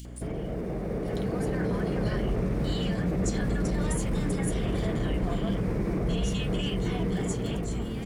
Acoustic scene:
subway